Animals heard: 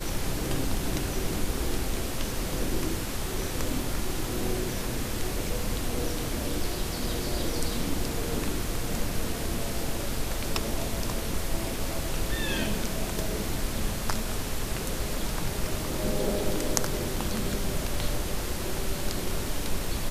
Blue Jay, Ovenbird, Red Crossbill